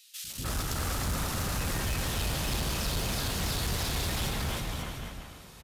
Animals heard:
American Crow, Ovenbird